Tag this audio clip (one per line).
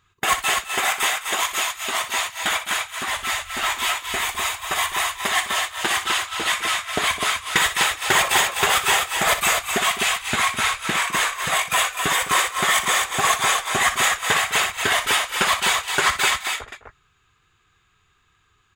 boing
bounce
pogo
spring
stick